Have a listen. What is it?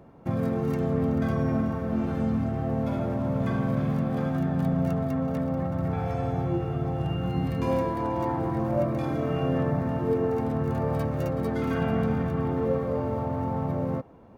short mystical music made up for a website. enjoy